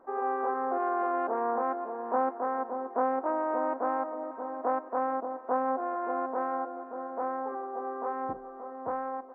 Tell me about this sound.
Internal Flight
The sound of soaring or an outer body experience.
flight, understanding, spiritual